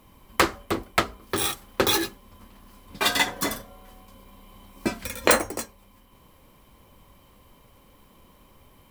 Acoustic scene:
kitchen